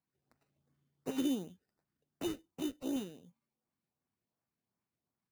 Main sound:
throat clearing